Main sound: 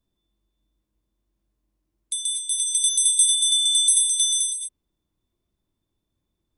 bell